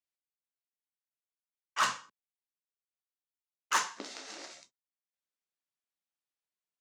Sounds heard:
fire